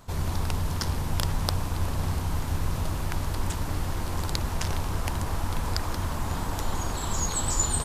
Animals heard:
Blackburnian Warbler, Ovenbird